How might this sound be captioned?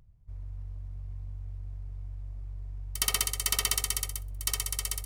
Stick in fan
clicking, fan, Stick